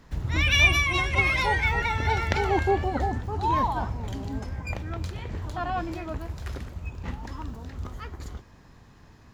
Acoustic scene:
residential area